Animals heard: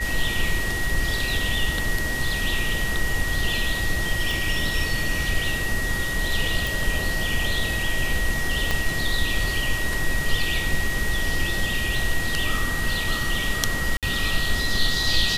American Crow, Black-throated Green Warbler, Ovenbird, Red-eyed Vireo